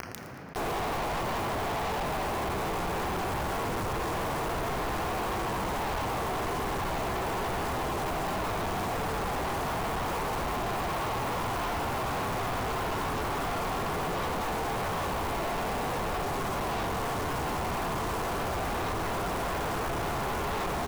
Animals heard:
Pygmy Batis